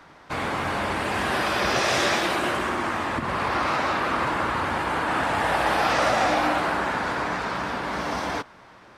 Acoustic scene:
street